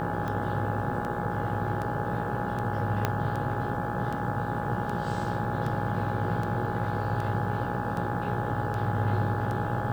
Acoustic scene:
elevator